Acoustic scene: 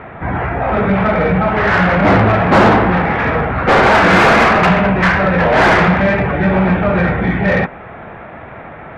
restaurant